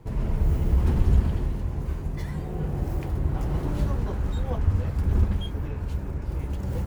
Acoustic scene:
bus